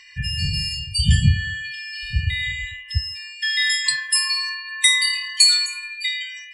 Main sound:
bell